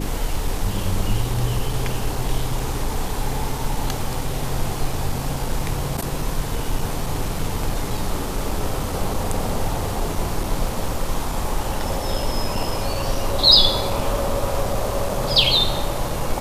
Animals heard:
American Robin, Black-throated Green Warbler, Blue-headed Vireo